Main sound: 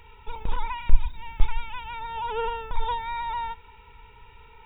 mosquito